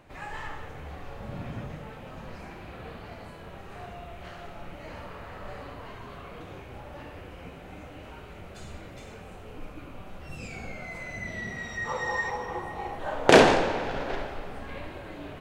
20060510.UEFAcup.crackers
crackers celebrating the victory of Sevilla FC at the 2006 UEFA soccer championship. Rode NT4>iRiver H120 / petardos celebrando la victoria del Sevilla FC en la final de la UEFA 2006